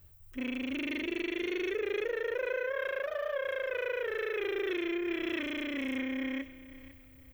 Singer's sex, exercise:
female, scales